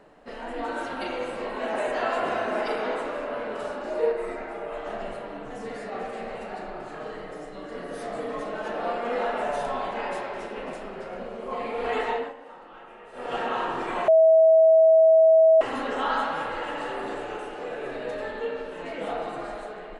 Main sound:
speech